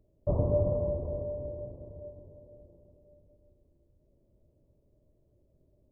Sth. Hit by heavy hammer
deep, echoing, Heavy-hammer